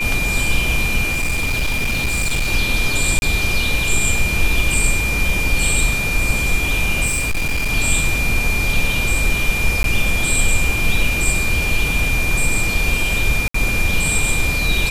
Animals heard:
Black-throated Blue Warbler, Ovenbird, Red-eyed Vireo, Unknown